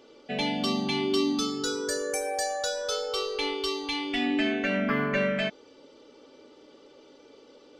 Monochord - arpeggio V4
Homemade monochord tuned to a diatonic scale
Recorded using Reaper and Rode NT1000 microphone
arpeggio, diatonic, harmonic, medieval, melodic, monochord, pythagorus, relax, relaxing, scale, solfeggio, therapeutic, therapy, wooden